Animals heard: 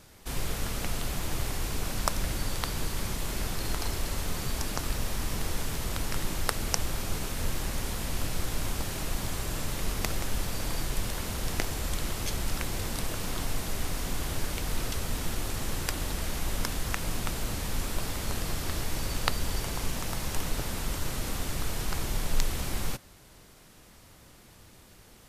Winter Wren